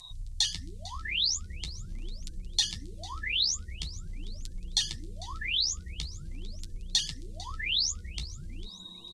8bit110bpm-09
The 8 Bit Gamer collection is a fun chip tune like collection of comptuer generated sound organized into loops
atari, com, Bit, loop, 8, game